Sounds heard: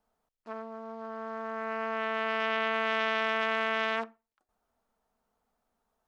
trumpet, brass instrument, musical instrument, music